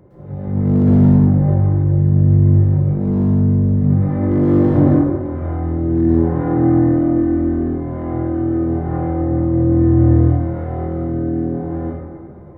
bowed bass-9
I took a viola bow to washburn bass
viola, bass, electric